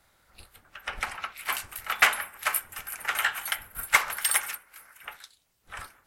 G7 opening door with keys
unlocking a door with keys
entrance, door, unlocking